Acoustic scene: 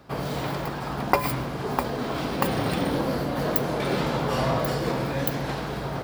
restaurant